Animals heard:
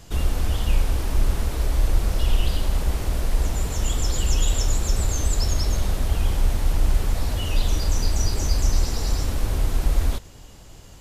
Black-and-white Warbler, Nashville Warbler, Red-eyed Vireo